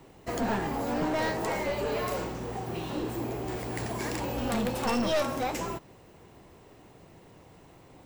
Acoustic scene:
cafe